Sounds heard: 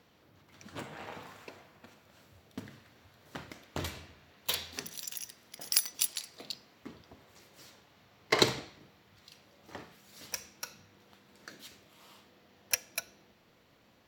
door open close, footsteps, keychain, light switch